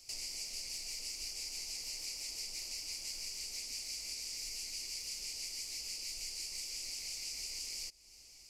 Italien - Sommertag - Toskana - Zikaden
An italian summerday with cicadas.
Italy, cicada, summerday, toscana